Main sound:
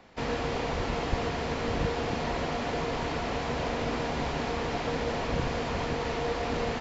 fan